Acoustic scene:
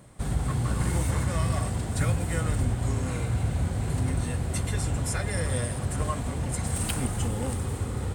car